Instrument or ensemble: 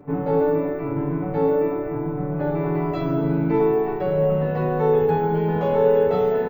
solo piano